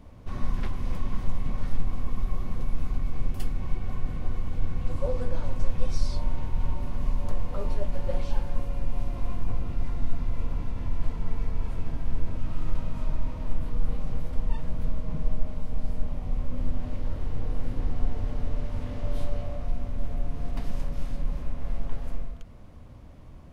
Train interior Antwerp
passenger-train, express, interior, rail-road, iron, antwerp, locomotive